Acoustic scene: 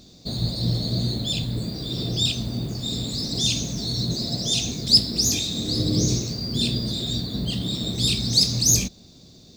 park